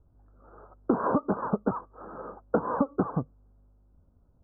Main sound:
cough